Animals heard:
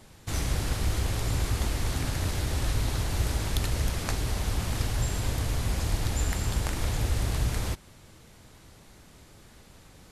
unidentified bird